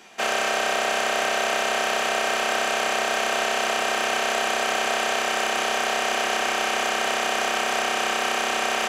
Portable Compressor
A stereo field-recording of a portable 12V compressor pumping air into a tire. Rode NT4 > FEL battery pre-amp > Zoom H2 line in.